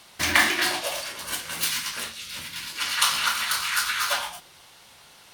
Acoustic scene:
restroom